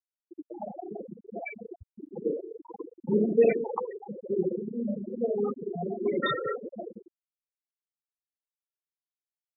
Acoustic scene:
crowded indoor